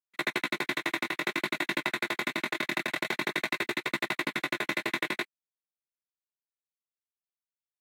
16 ca dnb layers
These are 175 bpm synth layers maybe background music they will fit nice in a drum and bass track or as leads etc